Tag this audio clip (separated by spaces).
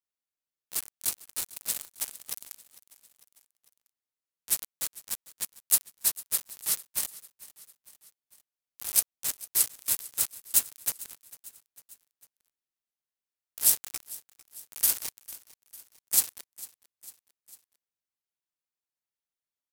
santa shake christmas music bells clause claus